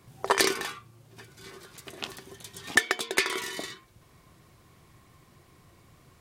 Rolling Can 12
Sounds made by rolling cans of various sizes and types along a concrete surface.